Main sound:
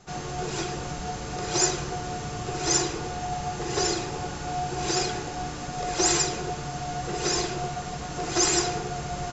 slide rail